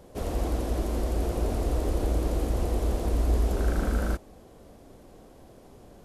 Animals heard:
Downy Woodpecker